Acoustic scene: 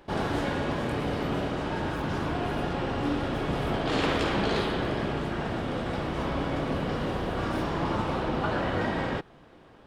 crowded indoor